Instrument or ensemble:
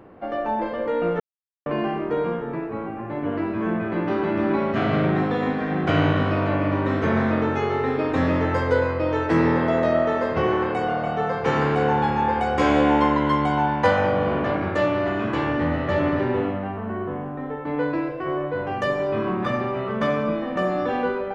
solo piano